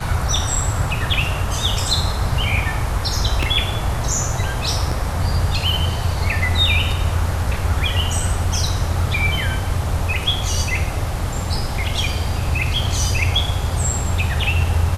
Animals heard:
Gray Catbird